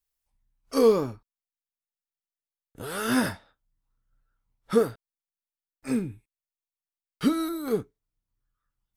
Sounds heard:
human voice